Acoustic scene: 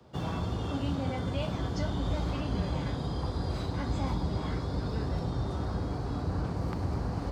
subway